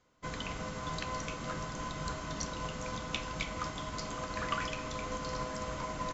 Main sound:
pump